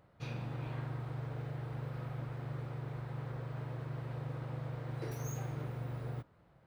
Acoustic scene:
elevator